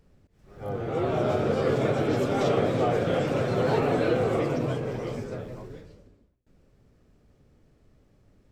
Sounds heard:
crowd, conversation, human group actions, speech, human voice